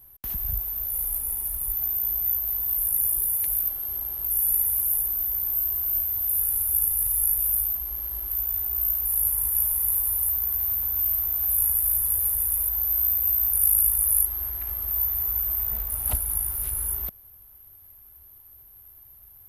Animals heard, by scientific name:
Cyphoderris monstrosa